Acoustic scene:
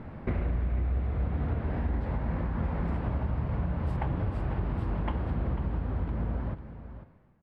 residential area